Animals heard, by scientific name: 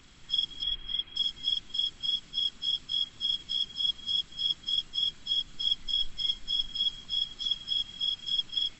Gryllus campestris